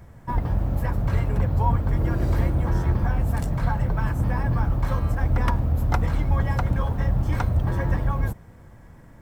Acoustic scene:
car